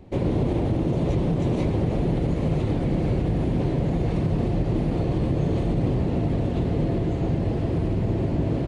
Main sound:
train